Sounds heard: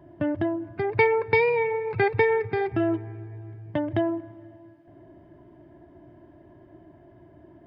electric guitar, guitar, plucked string instrument, musical instrument, music